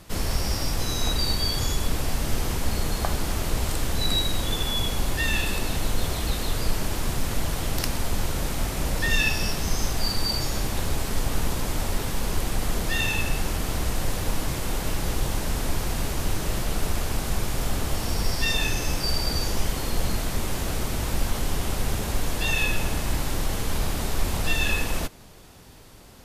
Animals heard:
Black-capped Chickadee, Black-throated Green Warbler, Blue Jay, Yellow-rumped Warbler